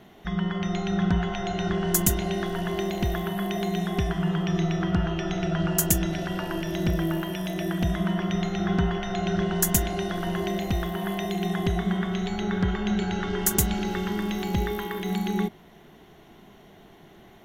tension01 loop
A Simple loop to create anxiety.
ascending, anxiety